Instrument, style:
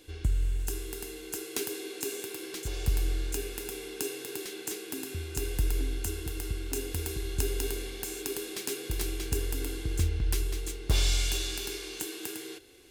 drum kit, jazz